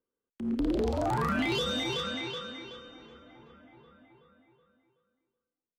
Made with multiple layers in Ableton Live